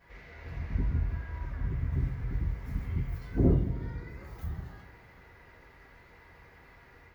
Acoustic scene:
residential area